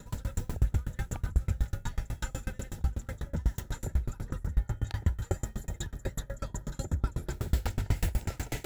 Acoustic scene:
car